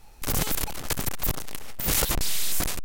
A sample from a databent file using Audacity